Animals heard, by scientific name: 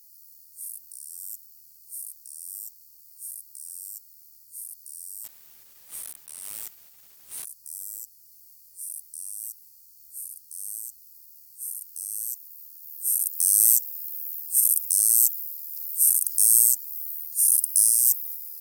Uromenus rugosicollis